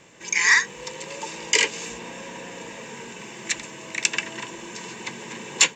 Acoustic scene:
car